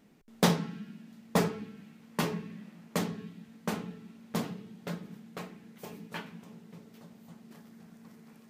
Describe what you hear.
Large exercise ball bouncing several times with diminishing amplitude.